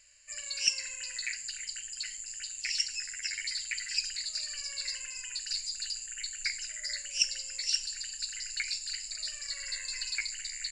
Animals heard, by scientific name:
Dendropsophus minutus, Dendropsophus nanus, Leptodactylus podicipinus, Physalaemus albonotatus, Pithecopus azureus